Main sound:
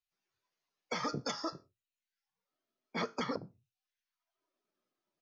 cough